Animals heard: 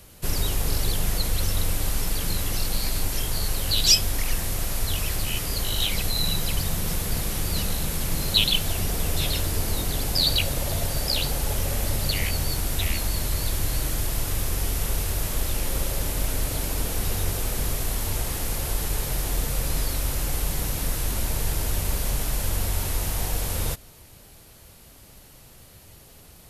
Eurasian Skylark, Hawaii Amakihi